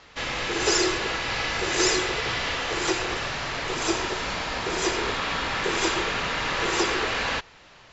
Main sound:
slide rail